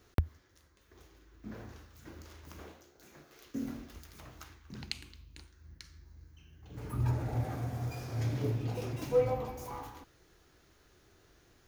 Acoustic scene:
elevator